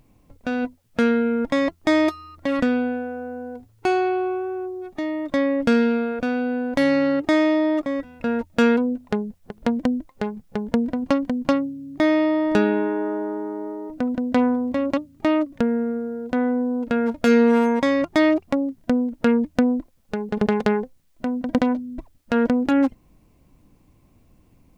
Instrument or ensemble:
acoustic guitar